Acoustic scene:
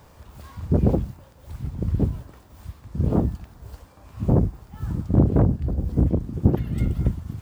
park